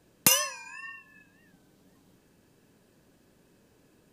Dings with a pot of water with natural flanger effect
bell, clang, ding, flanger, gong, metal, metallic, ting, water